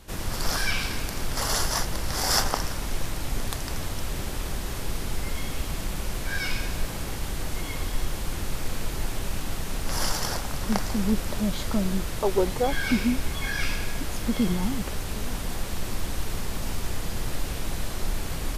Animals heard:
Blue Jay